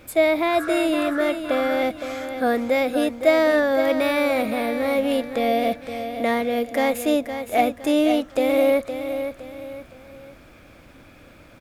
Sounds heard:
singing, human voice